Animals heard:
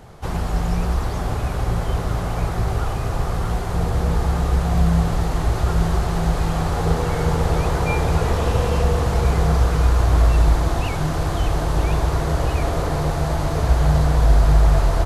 American Robin, Red-winged Blackbird